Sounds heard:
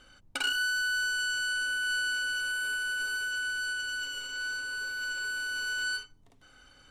bowed string instrument, musical instrument, music